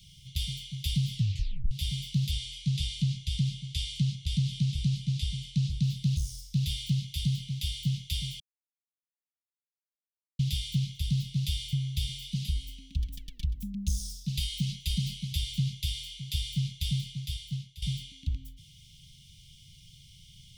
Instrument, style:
drum kit, afrocuban